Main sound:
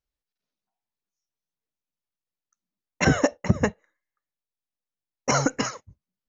cough